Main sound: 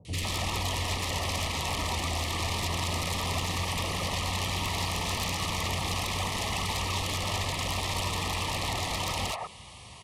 stream or river